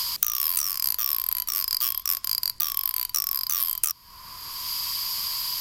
lasers (foley) 1-2
Laser shooting (Foley)
laser, shooting